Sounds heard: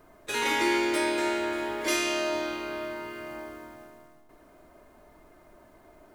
harp, musical instrument, music